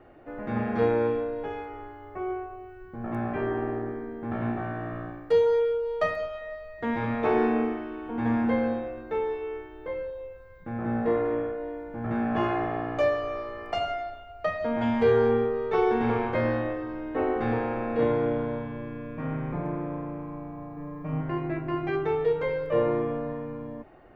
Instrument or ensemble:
solo piano